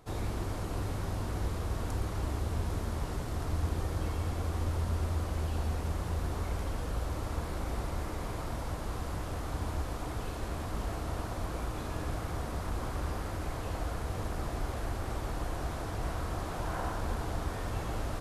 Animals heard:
Wood Thrush